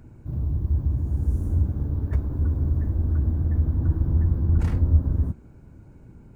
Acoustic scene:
car